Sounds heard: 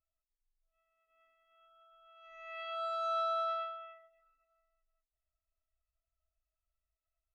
bowed string instrument, musical instrument, music